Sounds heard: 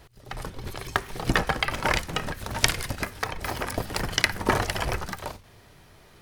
rattle